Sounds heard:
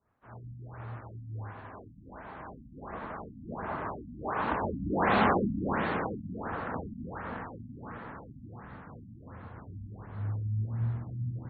car passing by, car, motor vehicle (road), vehicle